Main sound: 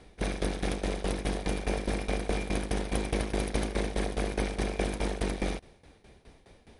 chainsaw